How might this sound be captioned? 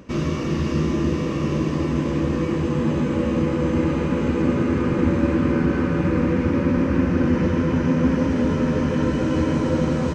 Day 2 2nd July klankbeeld Horror Voice Ambience
Day 2. Deep horror ambience sound created with a deep voice sample. I took this sample by klankbeeld and applied the following effects to it in Audacity:
*tempo change- compressed into 30 seconds
*paulstretch
*pitch change
*reverb
There's some unremovable clipping in a segment of this sound, though with a bit of skill it cud be edited and removed.
This is a part of the 50 users, 50 days series I am running until 19th August- read all about it here.
50-users-50-days, air, ambiance, ambience, ambient, anxious, atmosphere, creepy, dark, deep, drone, evil, grow, horror, landscape, reverb, scary, sinister, spooky, suspense, terrifying, thrill, voice